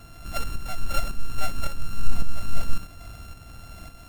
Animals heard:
Hawaiian Petrel